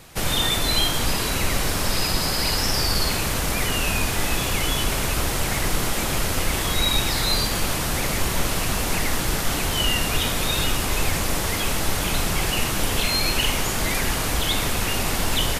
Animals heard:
Hermit Thrush, Orange-crowned Warbler